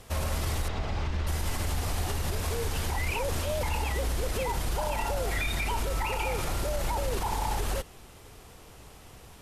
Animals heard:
Red-eyed Dove, Ring-necked Dove